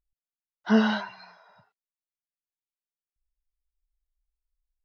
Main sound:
sigh